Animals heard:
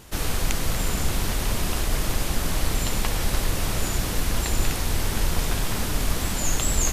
Black-and-white Warbler, Brown Creeper